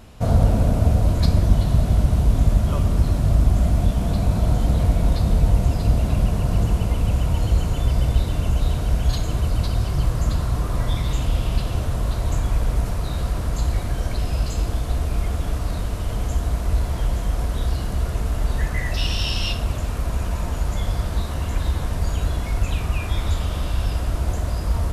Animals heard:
Baltimore Oriole, Northern Flicker, Red-winged Blackbird